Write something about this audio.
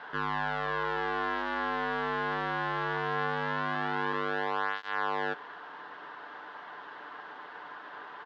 Created in LabChirp using a sqarewave in a frequency of 50Hz and a flanger in 10